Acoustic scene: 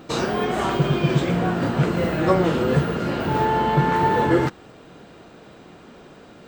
cafe